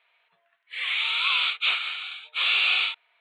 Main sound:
sniff